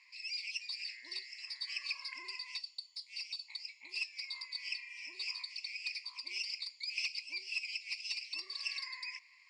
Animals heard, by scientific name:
Dendropsophus minutus, Dendropsophus nanus, Leptodactylus labyrinthicus, Leptodactylus podicipinus, Physalaemus albonotatus, Pithecopus azureus, Scinax fuscovarius